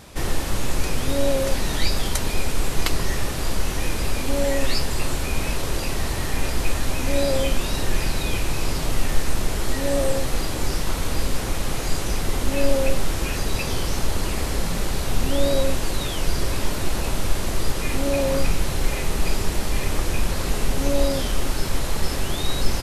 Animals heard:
Azara's Spinetail, Rufous-collared Sparrow, unidentified bird